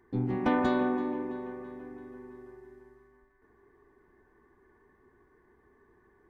DuB HiM Jungle onedrop rasta Rasta reggae Reggae roots Roots